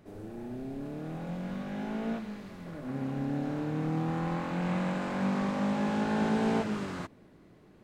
Full Take - Car Approach and Pass By
Two different microphones used one tracking(shotgun) and one static(condenser). Split the stereo file to get control over each's different quality.
Medium-Speed, Lotus, Sports-Car, Doppler, Approach, Pass-By